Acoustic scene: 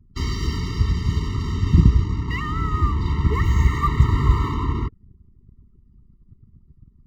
street